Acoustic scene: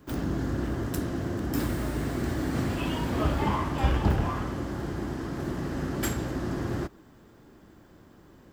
subway